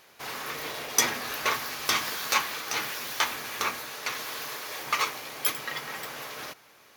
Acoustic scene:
kitchen